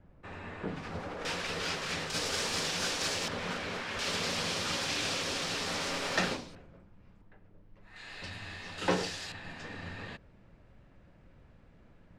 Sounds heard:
bathtub (filling or washing), domestic sounds and home sounds